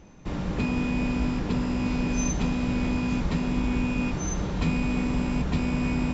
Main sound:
slide rail